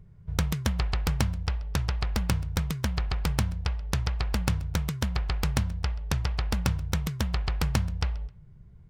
A dense, danceable tom-tom groove at 110bpm. Part of a set.
drumloop, 110bpm, tom-tom